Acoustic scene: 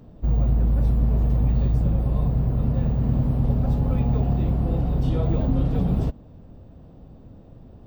bus